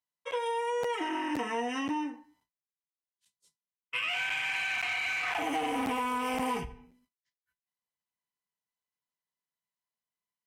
Dinosaur sounds
beast, dragon, groan, growl, horror, monster, scary, screaming, tyrex, zombie